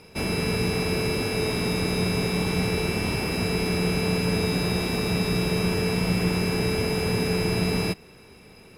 buzz hum electric industrial pump room
buzz, industrial, hum, room, electric, pump